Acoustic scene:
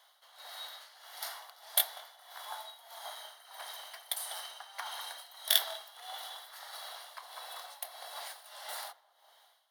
subway station